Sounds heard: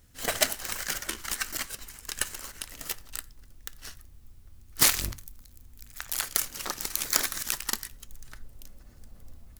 crumpling and crinkling